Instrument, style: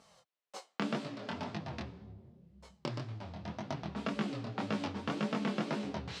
drum kit, rock